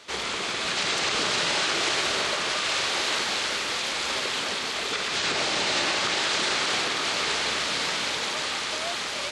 This is the sound of Weymouth beach approaching dusk, recording the sea gently encroaching further inward.